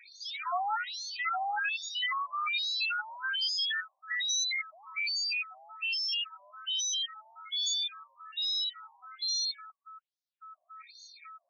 Uplifter Sweep 10s Three-Tones
Three generated tones with varying degrees of modulation sweeping up from 0.1--13k hz. Panned left, right, center.
119, build, build-up, effect, FX, noise, sidechain, sine, sweep, sweep-up, tone, uplifter, up-sweep, upsweep